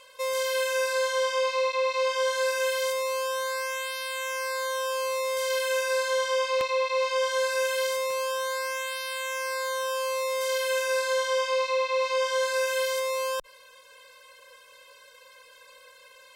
Soundsample from the Siel Opera 6 (Italy, 1982)
used for software samplers like halion, giga etc.
Sounds like the 8bit-tunes from C64
Note: C5
6, analog, analogue, c, c64, commodore, keyboard, opera, sample, samples, siel, synth, synthie